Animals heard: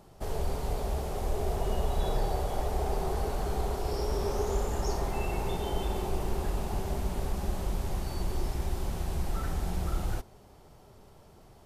American Crow, Hermit Thrush, Northern Parula